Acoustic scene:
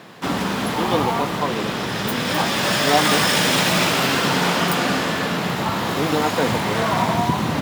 street